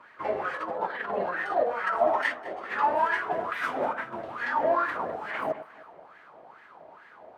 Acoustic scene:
restaurant